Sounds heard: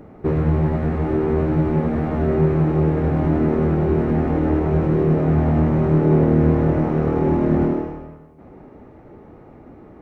musical instrument, music